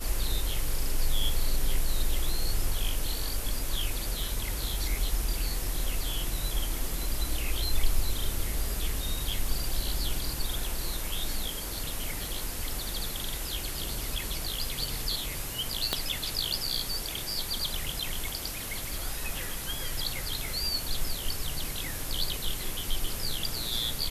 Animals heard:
Eurasian Skylark